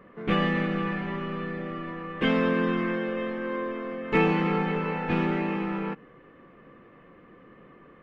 On Rd piano loop 3
Another piano loop.
on-rd, loop, piano